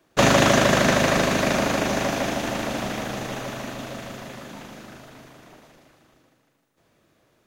This is a BMW 320d (diesel 2000cc) 1680kg automatic gear vehicle scramble through a line between two microphone, then do it again but faster acceleration
vehicle, gear, diesel, automatic, accelerate, acceleration, bmw, car